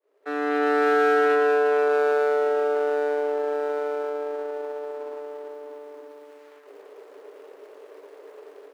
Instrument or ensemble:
harpsichord